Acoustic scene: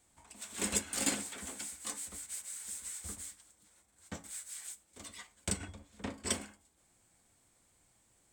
kitchen